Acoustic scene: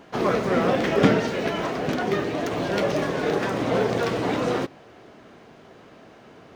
subway station